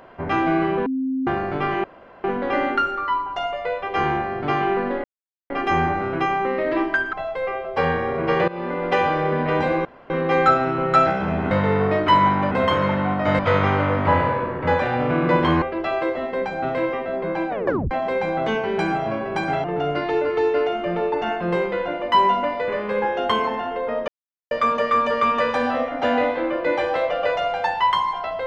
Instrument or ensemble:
solo piano